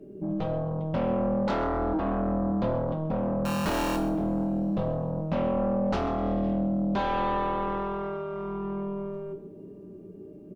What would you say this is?
Guitar Amateuristic Moody
The only recording ever made of me playing the electric guitar. I'm a drummer ;).
amateur, amateuristic, ambient, atmosphere, atmospheric, dark, echo, electric-guitar, guitar, melancholic, melancholy, mood, moody, music, piece, playing, recording, reverb